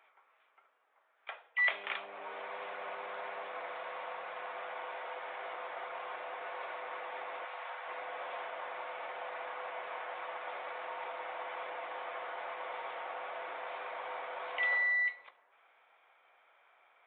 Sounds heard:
cutlery dishes, footsteps, microwave